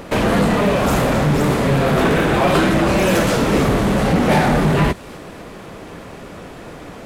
Was in central London with a half an hour to spare. It was a rainy day in September. Each clip is a few minutes long with sounds of people chatting and walking by. Some clips have distant music or cars driving by. Some clips suffer a bit of wind noise.